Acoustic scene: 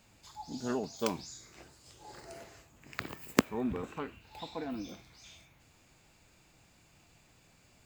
park